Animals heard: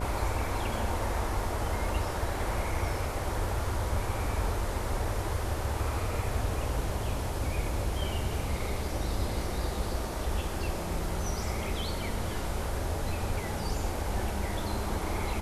Common Yellowthroat, Gray Catbird